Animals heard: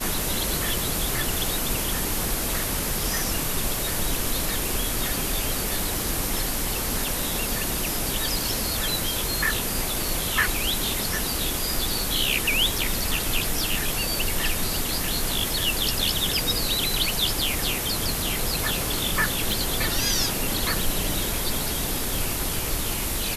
Erckel's Francolin, Eurasian Skylark, Hawaii Amakihi, House Finch